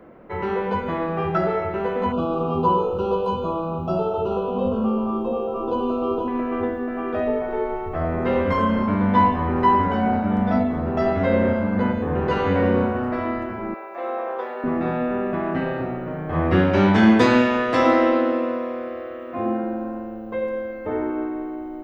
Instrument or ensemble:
solo piano